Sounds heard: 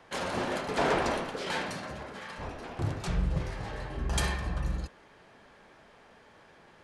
crushing